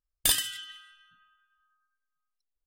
Metal water bottle - hit with drumsticks 7
Hitting a metal water bottle with drumsticks.
Recorded with a RØDE NT3.